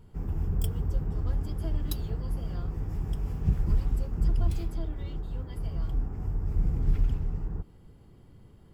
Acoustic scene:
car